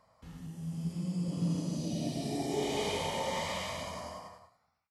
scary!I used my laptop's recorder.